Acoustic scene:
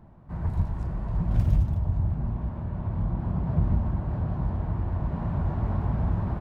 car